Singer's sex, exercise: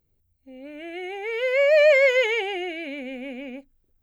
female, scales